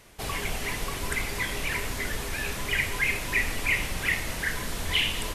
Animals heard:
Yellow-whiskered Greenbul